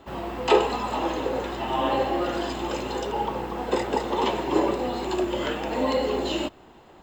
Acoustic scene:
cafe